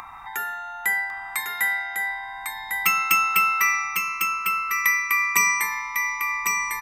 xmas bellis1
Especially for Christmas. These sounds are made with vst instruments by Hörspiel-Werkstatt HEF